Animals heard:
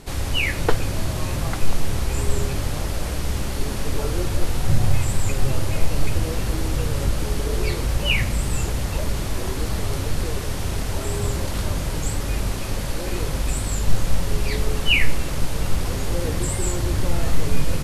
Yellow-backed Oriole